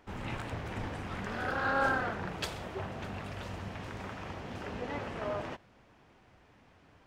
I recorded a parking lot during the holiday timeframe. Cars passing, traffic, crowds, etc.